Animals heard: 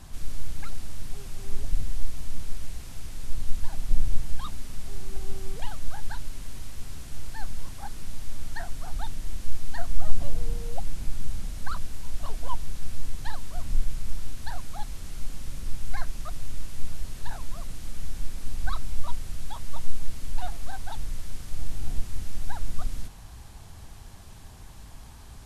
Hawaiian Petrel